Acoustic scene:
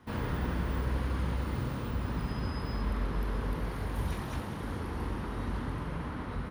street